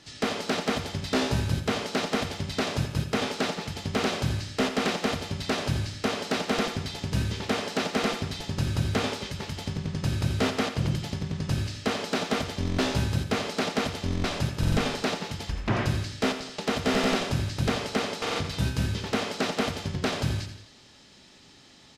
drumloop rework (slices) with vst slicex combination + vst dbglitch
vst edison - soundforge 7 (recording final sample)